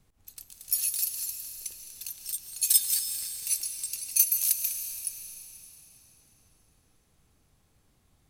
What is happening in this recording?
keys jingling
bunch of 14 old keys being drawn and jingling, recorded on Zoom H2
metal, clank, jingling, clink, keys, clatter